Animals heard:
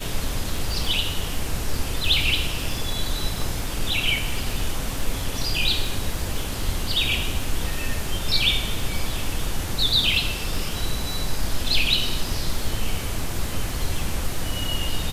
Black-throated Green Warbler, Hermit Thrush, Ovenbird, Red-eyed Vireo